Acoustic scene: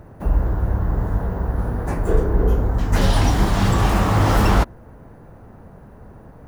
elevator